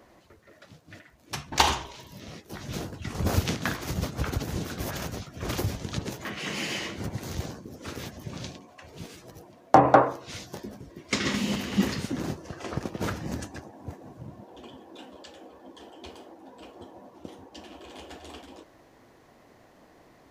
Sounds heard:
cutlery dishes, door open close, footsteps, keyboard typing